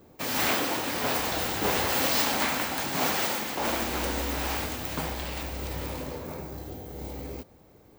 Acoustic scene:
elevator